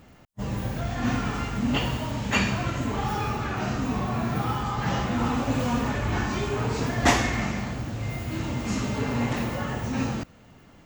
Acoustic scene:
crowded indoor